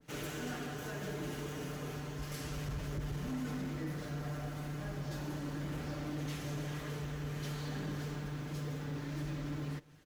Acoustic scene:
subway station